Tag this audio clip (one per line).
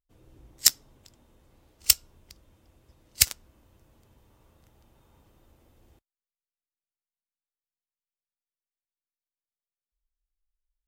inside
lighter
match